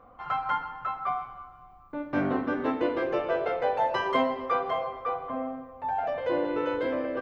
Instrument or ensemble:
solo piano